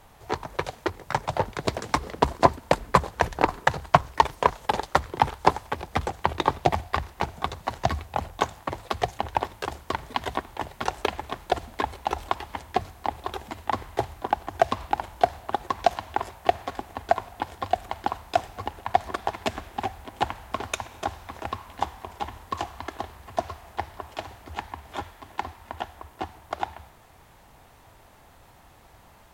Hevoset ohi, kaviot / Two horses passing by walking on asphalt, hooves clattering
Kaksi hevosta käyden ohi asfaltilla, kavioiden kopsetta.
Paikka/Place: Suomi / Finland / Kitee, Sarvisaari
Aika/Date: 12.07.1982
Clatter, Steps, Tehosteet